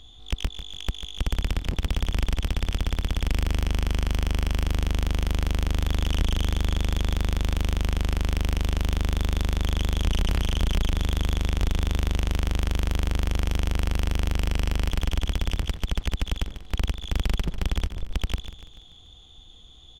KEL-NastyDrone3
You know these Electronic Labs for kids & youngsters where one builts electronic circuits in a painting by numbers way by connecting patch-wires to springs on tastelessly colourful boards of components?
I tried and recorded some of the Audio-related Experiments - simple oscillators, siren, etc. from a Maxitronic 30 in One Kit.
I did not denoise them or cut/gate out the background hum which is quite noticable in parts (breaks) because I felt that it was part of the character of the sound. Apply your own noise reduction/noise gate if necessary.
Astable, DIY, Electronic, glitch, lab, Oscillator, Soundeffects